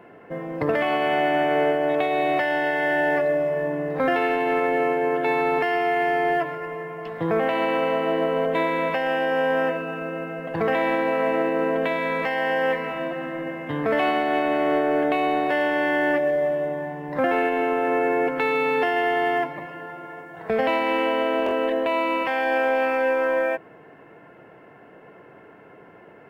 Ambient Lo-Fi guitar chords
Some ambient guitar chords.
Recorded with a PRS SE 245 guitar and Peavey Vypyr 15 amp on to an ipod touch.
Chords are:
Am
D
A D shape chord at the 5th fret.
Enjoy!
vintage, PRS, guitar, ambient, soft, calm, crackly, chords